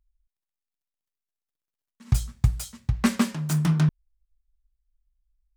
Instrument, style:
drum kit, funk